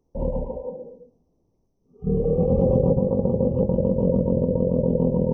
Underwater Dragon-like Monster Growl
This is my homemade leviathan sound.
:D